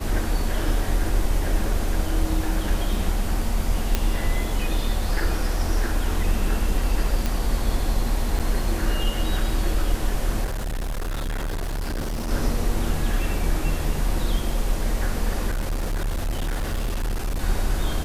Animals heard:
Blue-headed Vireo, Downy Woodpecker, Hermit Thrush, Northern Parula